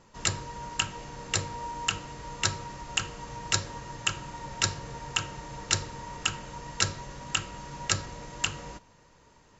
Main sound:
valve